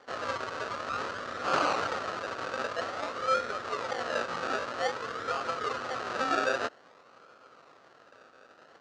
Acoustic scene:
bus